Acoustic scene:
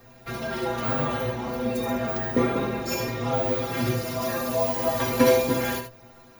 cafe